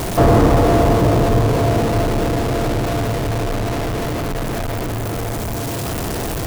Ambience, Machine Factory, A
An artificially created ambience of some sort of industrial mechanized factory. The sound was constructed using a combination of sounds from my "Samsung MultiXPress Printer" pack with reverb added in Audacity.
An example of how you might credit is by putting this in the description/credits:
The sound was recorded using a "H1 Zoom recorder" and edited on 26th September 2016.
ambiance, machines, factory, printers, printer, ambience, machinery, machine, industrial